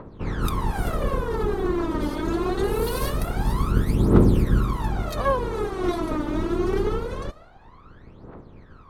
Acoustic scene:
car